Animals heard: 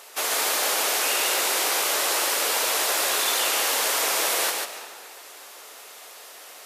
Blue-headed Vireo